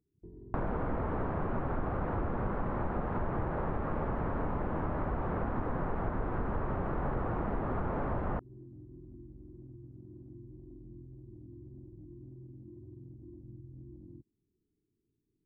Dark ambient drone created from abstract wallpaper using SonicPhoto Gold.